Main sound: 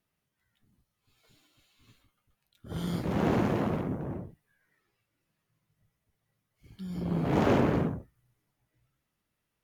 sigh